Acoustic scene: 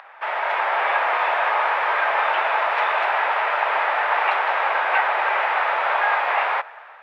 bus